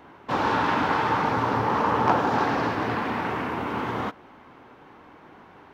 Small Town Night 001
This recording was made in a small country town at night. Several slow cars and pickups pass. Very quiet otherwise.
Recorded with: Sound Devices 702T, Sanken CS-1e